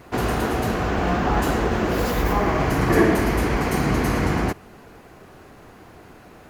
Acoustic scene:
subway station